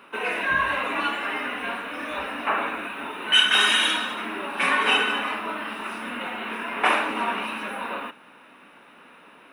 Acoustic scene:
cafe